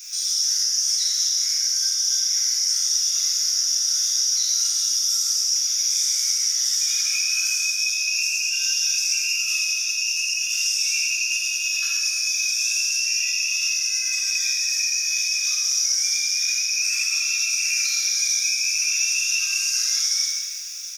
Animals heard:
Black-faced Antthrush, Collared Trogon, Gray Antbird, Little Tinamou, Red-bellied Macaw, Straight-billed Woodcreeper, Thrush-like Wren